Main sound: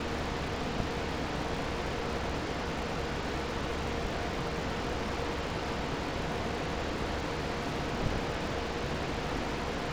fan